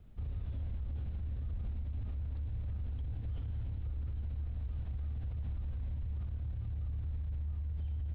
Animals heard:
American Crow